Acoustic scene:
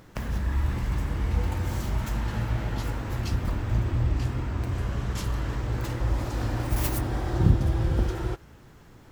elevator